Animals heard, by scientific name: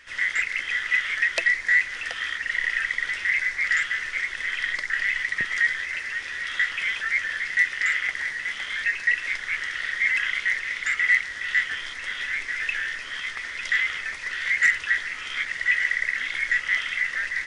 Boana bischoffi, Leptodactylus latrans, Scinax perereca, Sphaenorhynchus surdus